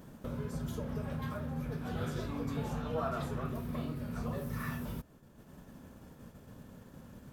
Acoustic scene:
crowded indoor